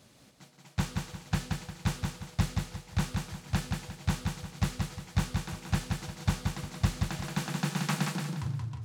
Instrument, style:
drum kit, rock